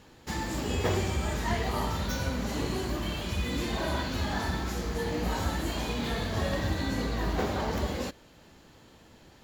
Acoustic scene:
cafe